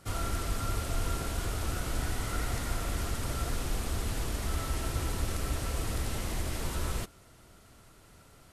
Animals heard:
Canada Goose